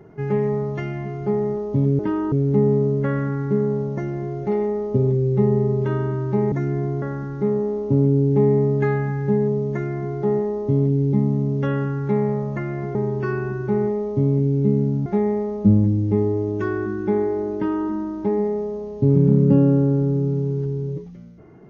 MODERATO IN C(partial)
Classical, Short, Study, Guitar